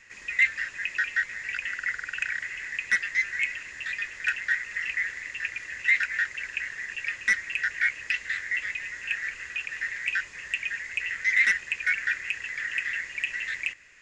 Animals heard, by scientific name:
Boana bischoffi, Sphaenorhynchus surdus